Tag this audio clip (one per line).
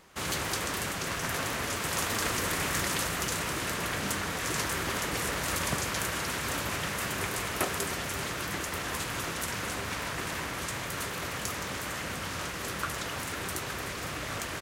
field-recording
precipitation
rain
stereo
thunder
water
xy